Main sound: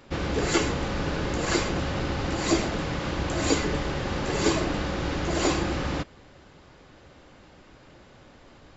slide rail